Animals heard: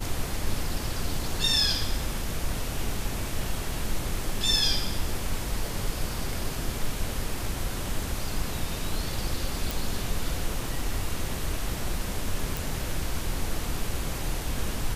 Blue Jay, Chestnut-sided Warbler, Eastern Wood pewee, Ovenbird